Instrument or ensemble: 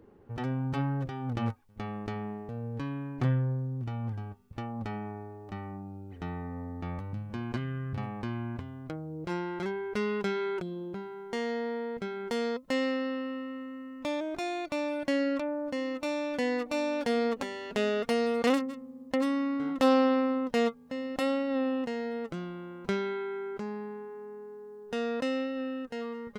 acoustic guitar